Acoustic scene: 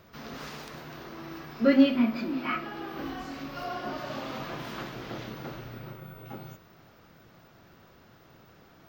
elevator